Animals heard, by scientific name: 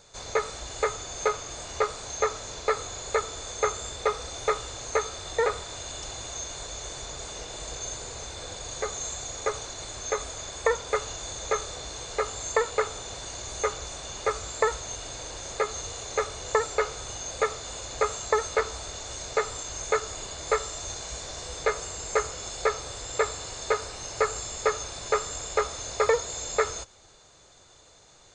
Boana faber